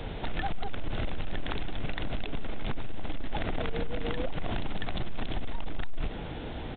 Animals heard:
Hawaiian Petrel